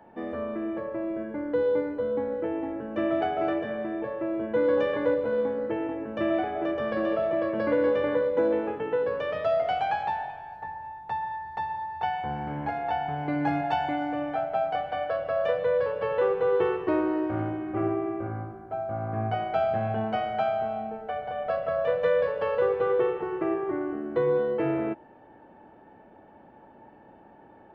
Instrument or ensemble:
solo piano